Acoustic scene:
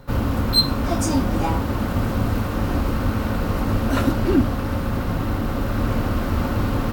bus